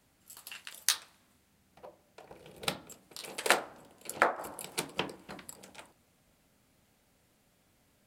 Key unlocks a squeaky door, the door opens and gets closed 2
A key is placed into a metal keyhole of a wooden door. The key is turned once and the squeaky door unlocks. You hear a slight echo as the door lock opens. afterwards the door is closed.